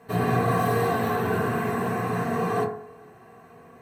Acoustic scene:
street